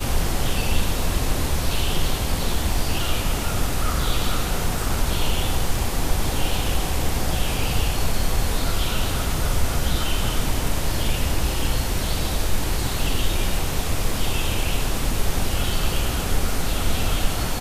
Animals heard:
American Crow, Black-throated Green Warbler, Red-eyed Vireo